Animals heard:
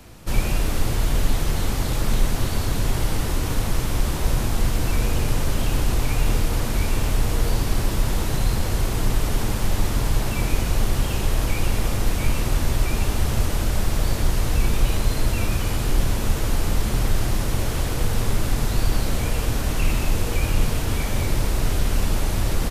American Robin, Eastern Wood pewee, Ovenbird